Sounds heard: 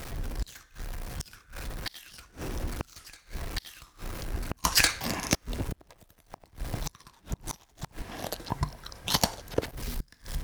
chewing and mastication